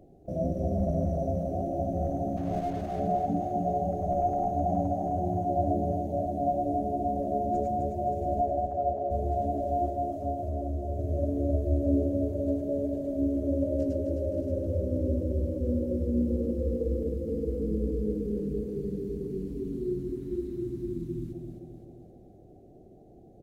Well, what has the gaga found (yaaawn...a small sketch that will start your curiosity. I was just passing my bedroom window, when I heard a noise from somewhere. I went back to the window just to find my dogs yelloing and hide under my bed.I felt myy hair rise. I switched off the room light and stood still . : fumbled for the leve4r to open the window when there came flash that enlighted the whole town and a roaring, like from one hundred liners. Reminded of a beeswarm. There was nothing to see. The thundering moved to the southwest and I thoght they would disappear, but suddenly the nouise returned indicating sort of recognishing. seconds later there was silent again, i returned to my bedroom on shaking legs. The dogs did not came out, so I asked them to move so that I could join to them.
Azarea52, Fantasy, future, God, invasion, profesi, scifi, space